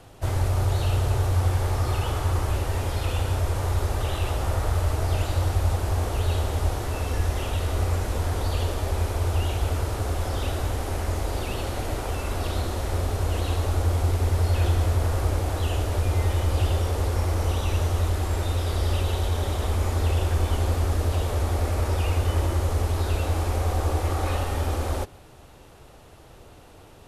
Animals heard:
Red-eyed Vireo, Wood Thrush, unidentified bird